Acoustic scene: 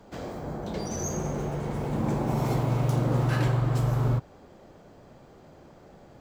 elevator